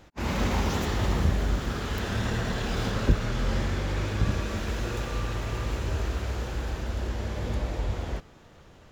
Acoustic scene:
street